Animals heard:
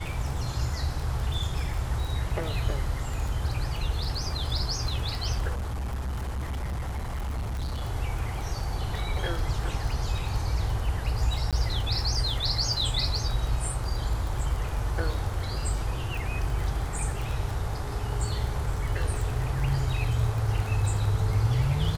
Common Yellowthroat, Gray Catbird, unidentified bird